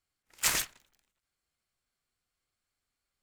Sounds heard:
tearing